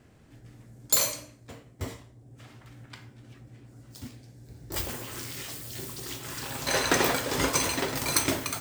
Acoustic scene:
kitchen